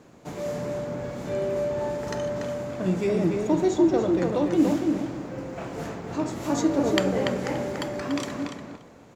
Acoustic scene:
restaurant